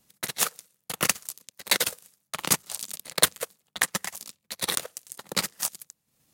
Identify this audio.
Footsteps Walking On Gravel Stones Medium Pace
Asphalt, Beach, Boots, Clothing, Concrete, Fabric, Fast, Footsteps, Gravel, Loose, Man, medium-pace, medium-speed, Outdoors, Path, Pavement, Road, Rock, Running, Sand, Shoes, Sneakers, Snow, Staggering, Stone, Stones, Trainers, Trousers, Walking, Woman